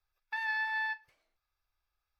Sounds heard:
wind instrument and woodwind instrument, musical instrument, music